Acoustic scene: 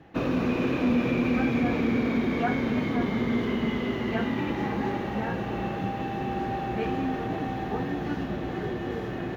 subway